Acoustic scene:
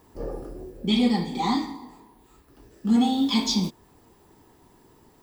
elevator